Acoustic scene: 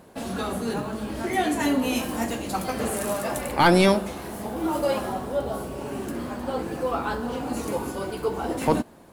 cafe